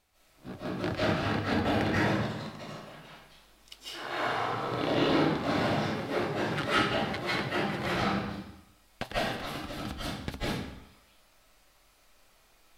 Balloon rubbing
Balloon, Bouncing, rubbing